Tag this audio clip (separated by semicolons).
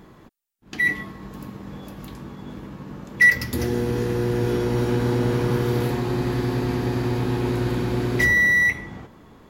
Heating-Up-Food; Kitchen; Machine; Microwave; Warm